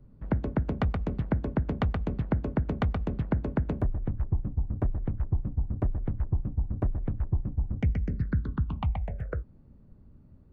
FILTERED DRUMLOOP 3
A filtered drumloop, pitched down 1 octave, Phaser